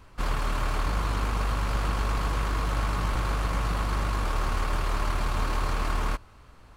Diesel In Trouble
A simulation of a diesel engine with a faulty governor.
engine, searching, four-stroke, diesel-engine, faulty, diesel, faulty-governor